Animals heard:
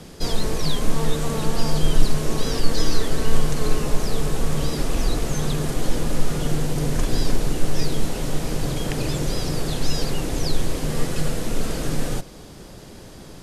Hawaii Amakihi